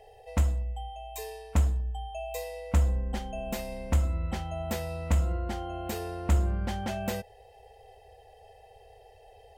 A short jingle made in Studio One with stock instruments. If you get to use it, I'd love to see the end product.
loop, melody, waltz, loopable, music-box, soft, melancholic, tune, game, music, accordion, free, nice, jingle